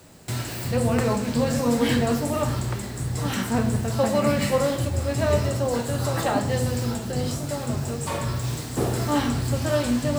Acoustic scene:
cafe